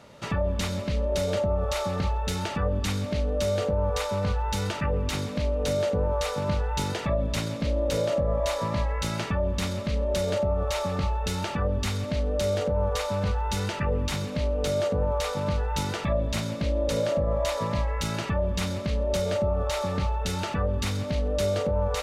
House loops 108 simple mix down tempo
free music made only from my samples
90s, bass, beat, bpm, club, daft, daftpunk, dance, drum, electric, electro, electronic, guitar, house, loop, punk, synth, techno, trance